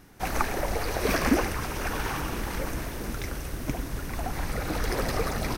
Ocean waves at Point Reyes. Edited as a loop. Using a Sony MZ-RH1 Minidisc recorder with unmodified Panasonic WM-61 electret condenser microphone capsules. The left and right omnidirectional capsules are separately mounted in lavalier housings that allow independent placement when recording.
field-recording, splash, beach, seashore, Point-Reyes, stereo, close, waves, ocean, wet, slosh, loop, water, sea